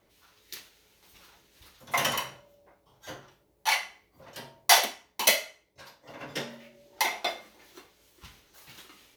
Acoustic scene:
kitchen